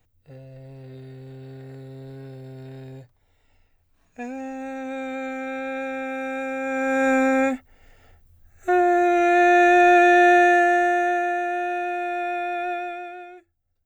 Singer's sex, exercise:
male, long tones